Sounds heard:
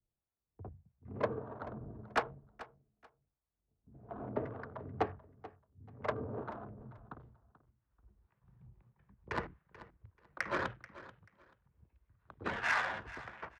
wardrobe drawer open close